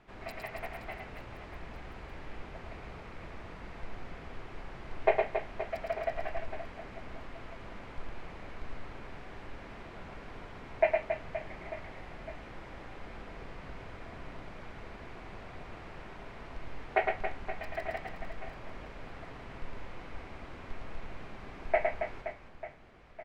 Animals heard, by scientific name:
Poecilimon antalyaensis